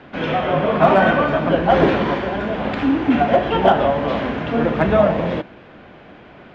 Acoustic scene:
restaurant